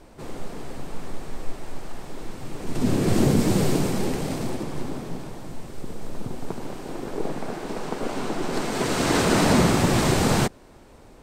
beachbreak cobblestones
Short intense beachbreak with cobblestones in Madeira
Recorded with Rode VideoMicro and Rodeapp in iPhone
coast, atlantic, water, waves, seaside, madeira, surf, splash, field-recording, shore, wave, beach, ocean, splashing, nature, breaking-waves, tide, sea-shore, inconsistent, seashore, sea